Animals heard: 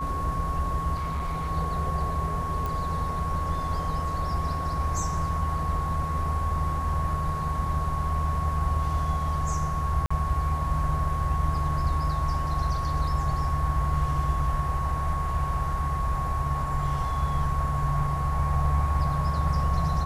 American Goldfinch, Eastern Kingbird